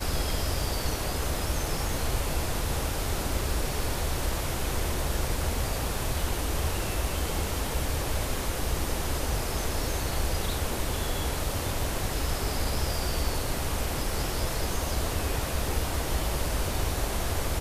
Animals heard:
Hermit Warbler, Orange-crowned Warbler